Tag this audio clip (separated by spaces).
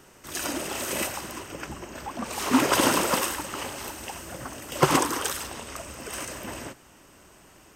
beach tunisia